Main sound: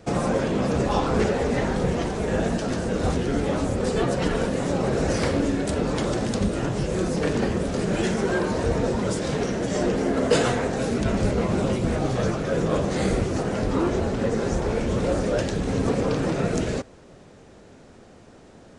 speech